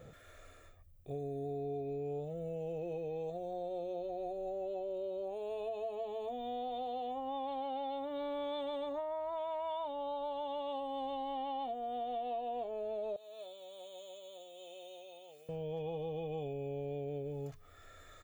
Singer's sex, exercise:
male, scales